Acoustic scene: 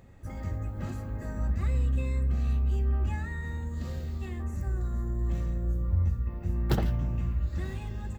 car